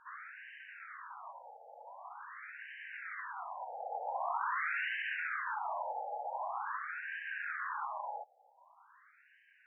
A stereo recording of a local road in my hometown.
cars, traffic, road